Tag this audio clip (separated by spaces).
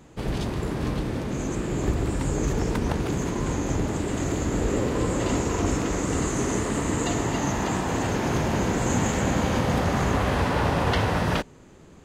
Harbor air field-recording la-rochelle paysage-sonore port the-pontoons-creak vent vent-dans-les-filins voiliers wind